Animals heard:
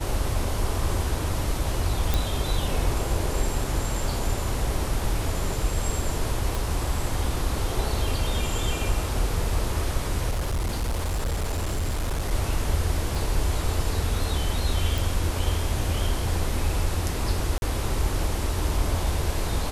Cedar Waxwing, Veery